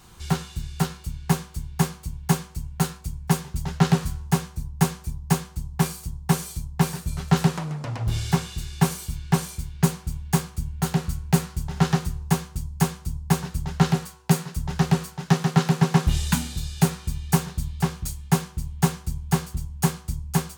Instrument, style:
drum kit, rock